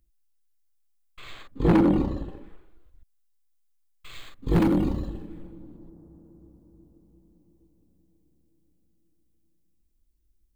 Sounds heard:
animal